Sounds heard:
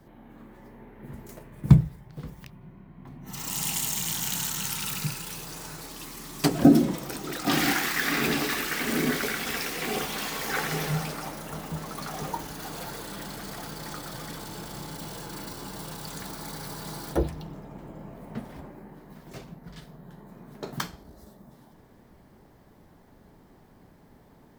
door open close, footsteps, running water, toilet flushing